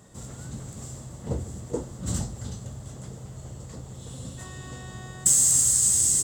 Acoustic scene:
bus